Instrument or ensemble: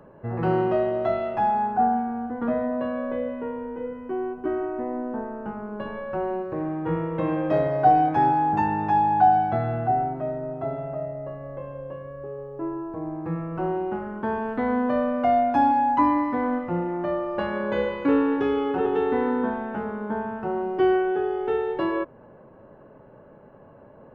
solo piano